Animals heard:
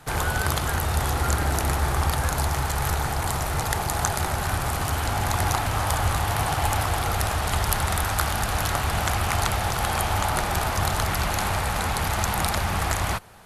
Blue Jay, Canada Goose